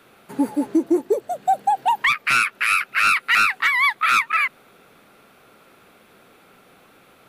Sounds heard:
animal